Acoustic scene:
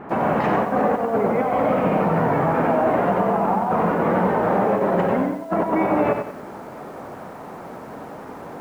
cafe